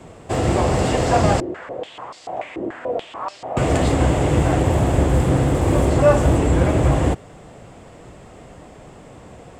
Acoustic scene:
subway